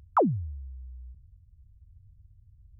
Laser Kick
Laser like kick sound from analog modular synth
drum, kick